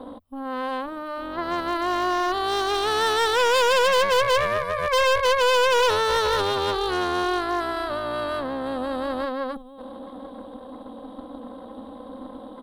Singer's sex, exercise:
female, scales